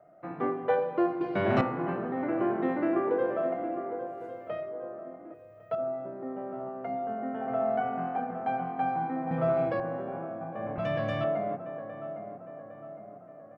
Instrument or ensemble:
solo piano